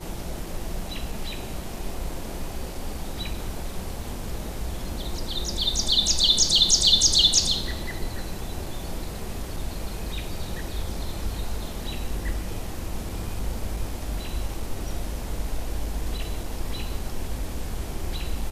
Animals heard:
American Robin, Ovenbird, Winter Wren